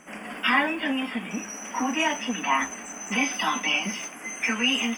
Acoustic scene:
bus